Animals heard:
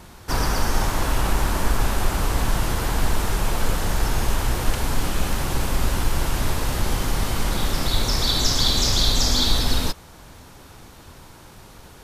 Black-throated Blue Warbler, Ovenbird